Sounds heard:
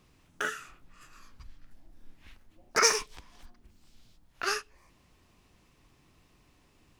human voice